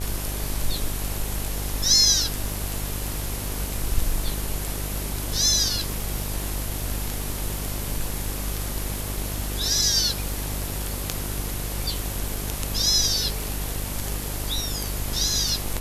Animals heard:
Hawaii Amakihi